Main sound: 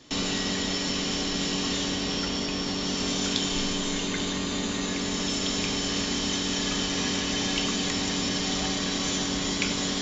pump